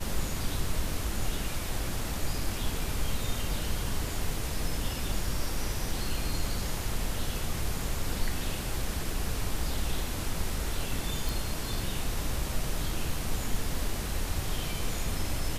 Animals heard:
Black-throated Green Warbler, Golden-crowned Kinglet, Hermit Thrush, Red-eyed Vireo